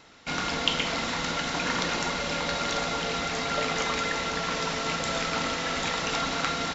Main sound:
pump